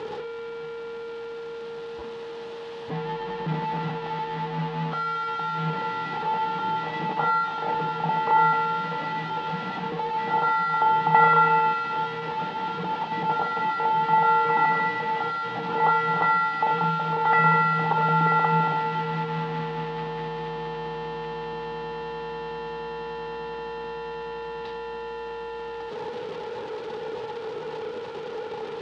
singing bowl
A recording of a singin-bowl using a DIY piezzo mic.
bell, piezzo-mic